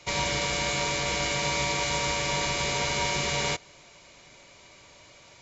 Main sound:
pump